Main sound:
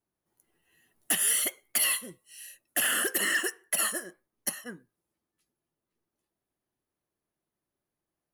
cough